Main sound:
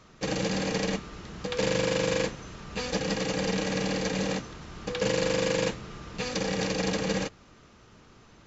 slide rail